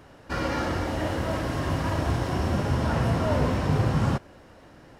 Subway platform at Duesseldorf main station, Germany. Trains entering/leaving, people passing by.
Recorded with a Zoom H1.
Am U-Bahnsteig Düsseldorf Hauptbahnhof. Bahnen fahren ein, Menschen kommen und gehen.